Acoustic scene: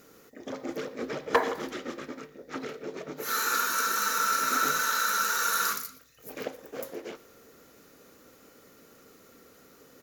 restroom